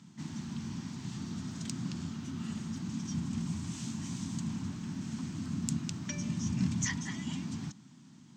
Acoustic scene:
car